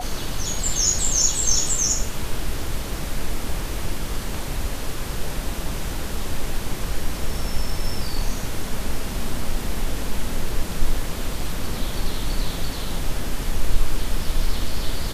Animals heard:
Black-and-white Warbler, Black-throated Green Warbler, Ovenbird